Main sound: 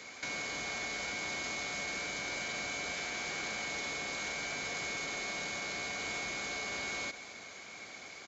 pump